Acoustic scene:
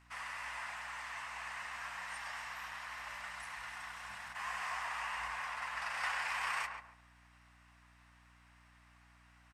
street